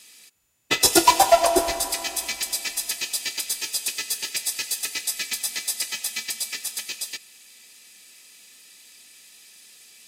weird synth sound effect for intro or video game
loop, weird, intro, low, fun, synthesized, bass, ambient, new-age